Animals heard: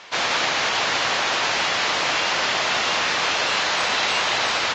Golden-crowned Kinglet, Red-breasted Nuthatch